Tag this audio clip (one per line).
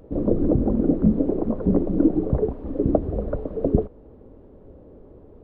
bubbles
deep
diver
diving
glug
gurgle
scuba
stereo
underwater
wet